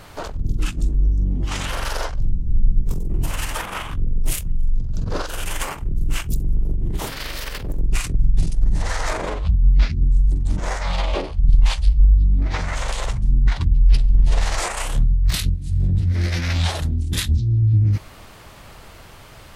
Morph Neuro Bass
Generic bass processed with foley using Zynaptiq Morph 2, and then resampled and sent through that again, but with a timestretched version of itself.